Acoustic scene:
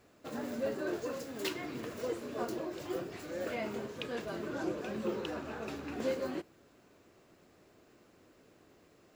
park